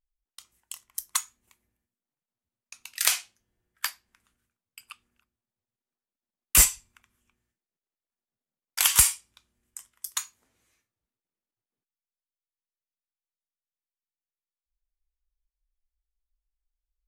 chambering my springfield 1911 .45acp